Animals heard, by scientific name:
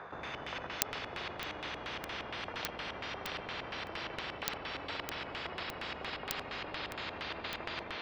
Boana faber